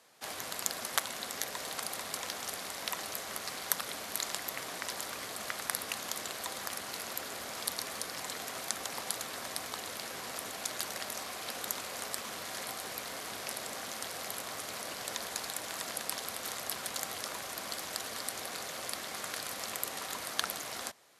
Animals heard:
Wood Duck